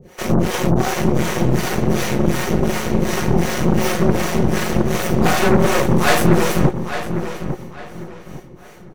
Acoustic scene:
cafe